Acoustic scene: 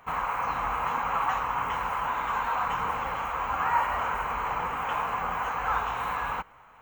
park